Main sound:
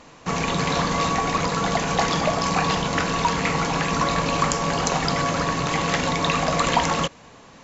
pump